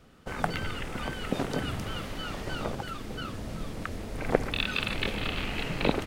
I made this to have some old-time ocean-going ambiance. Included are:
38956__acclivity__UrbanHerringGulls
67277__acclivity__TsunamiBeach
39900__aesqe__sea_water_churning_near_boat_01
39901__aesqe__sea_water_passing_through_pier_hole_01
90734__ascensionseries__ocean24_bit
84111__Benboncan__Wind_On_Door_Short
80079__Benboncan__Cotton_Flapping
77699__Benboncan__Two_Bells_Ship_Time
87280__Timbre__Creaking_1
(There is a second file, "on a wooden ship at sea 02" which emphasizes ocean sounds more.)